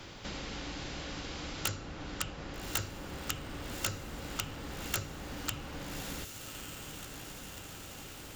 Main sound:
valve